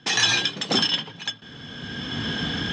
22c. rattling cups
the rattling of coffee cups
bar, coffee, espresso, machine